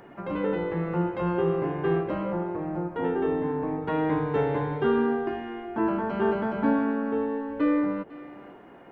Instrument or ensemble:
solo piano